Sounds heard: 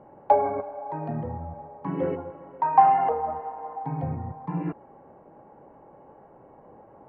organ, keyboard (musical), musical instrument, music